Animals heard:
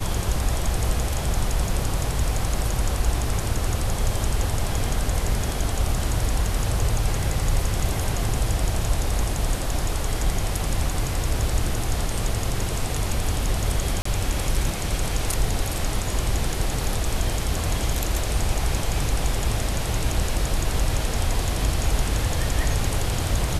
White-breasted Nuthatch